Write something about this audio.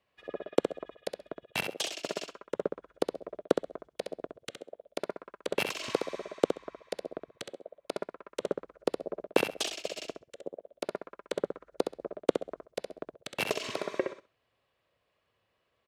untitled-123bpm-sequence-wet
Pieces of a track I never finished, without the beat. Atmospheric. 123 beats per minute.
This is how I sequenced it originally (without the beat).
sequence, techno, minimal, loop, 123bpm, tech